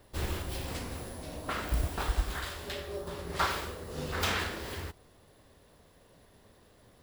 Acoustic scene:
elevator